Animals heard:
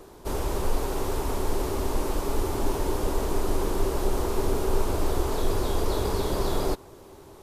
Ovenbird